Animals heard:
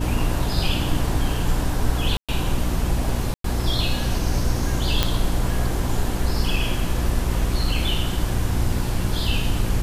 American Robin, Black-throated Blue Warbler, Blue Jay, Red-eyed Vireo